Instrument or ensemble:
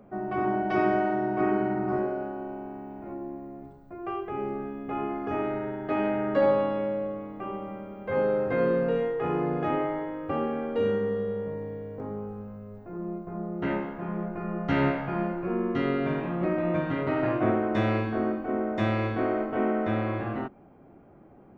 solo piano